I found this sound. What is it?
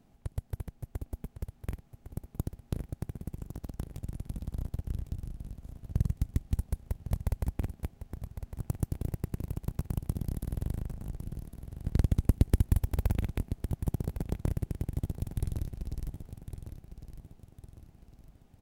rubbing fingers
My wife rubbing her fingers together